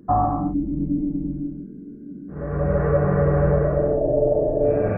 metasynth dark breath 02 loop
Darkly entrancing Metasynth loop. Sorry, it starts in the middle of the loop...
Breathy pad with creepy undertones.
~leaf
trance, ambience, dark, metasynth, loop, atmosphere, horror, synthesized, pad, breath